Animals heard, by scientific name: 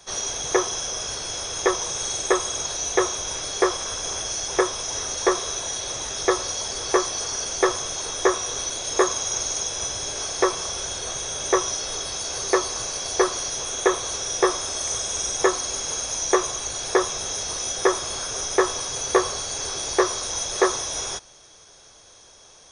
Boana faber